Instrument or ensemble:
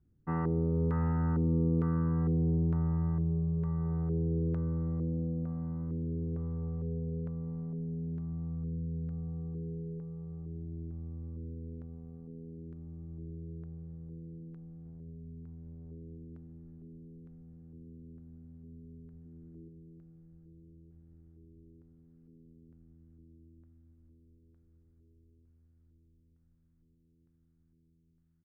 grand piano